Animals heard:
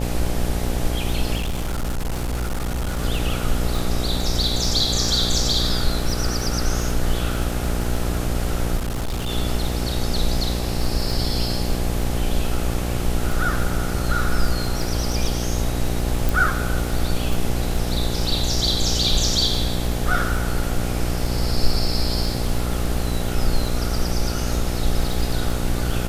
American Crow, Black-throated Blue Warbler, Ovenbird, Pine Warbler, Red-eyed Vireo